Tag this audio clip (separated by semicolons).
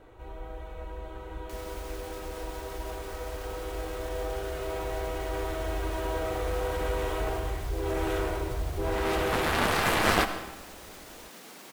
noise; ambience; ambient; field-recording